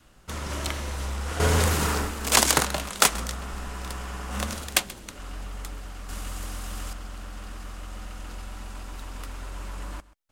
school bus truck destroy crush smash window break metal bend wreck crunch with forklift yes a forklift because why not
window, school, truck, break, destroy, metal, wreck, bend, smash, crush, bus, forklift, crunch